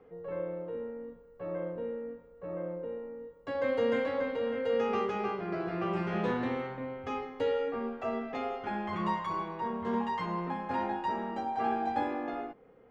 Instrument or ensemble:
solo piano